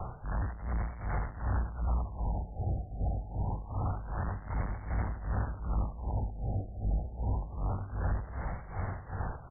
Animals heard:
Northern Cardinal